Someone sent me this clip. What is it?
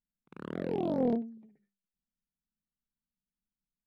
MILK JUG SEAL 01
The sound created by rubbing one's fingernail along the corrugated sealing strip which is found on a typical milk jug. Recorded with an Audio Technica ATM250 through a Millennia Media Origin preamp.
twang, tag, seal, jug, guiro, milk